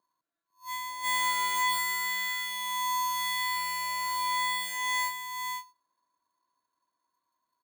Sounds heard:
wind instrument and woodwind instrument, musical instrument, music